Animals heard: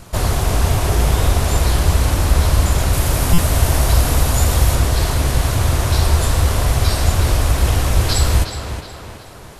Red-winged Blackbird